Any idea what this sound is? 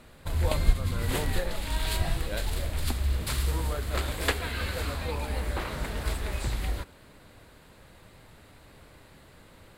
Queens Park - Farmers Market